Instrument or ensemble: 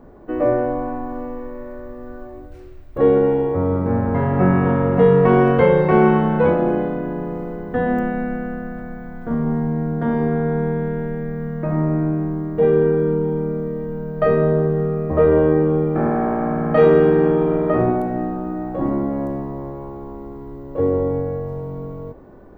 solo piano